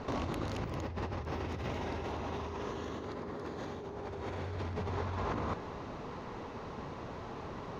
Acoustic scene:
street